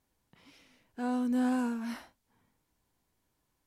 Female Voc txt Oh No
Short parts of never released songs.
If you want you are welcome to share the links to the tracks you used my samples in.
no, sing, song, voice, words